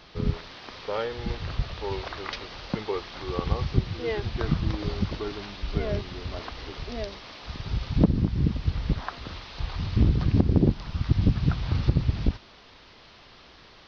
Fosa común de inmigrantes ahogados en el río Evros, en la frontera greco-turca
Mass grave of immigrants drowned in the river Evros, on the border between Greece and Turkey